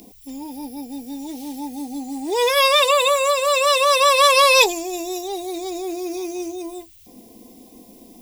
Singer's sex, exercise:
male, long tones